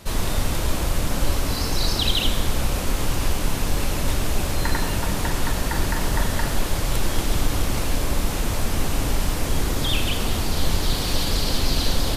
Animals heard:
Black-capped Chickadee, Mourning Warbler, Ovenbird, Red-eyed Vireo, Yellow-bellied Sapsucker